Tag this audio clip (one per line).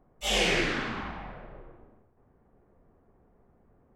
reverb
blast
laser